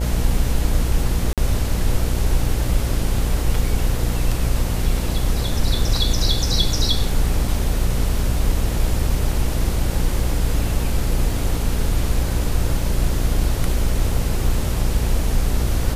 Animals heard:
Ovenbird